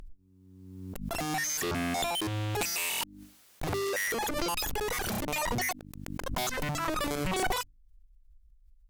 fractal 303 freakout
ReaJS 303 clone modulated by fractal with xy grid overlay, then sliced/cut up into random prime number subdivisions
glitch, 303, noise, chaos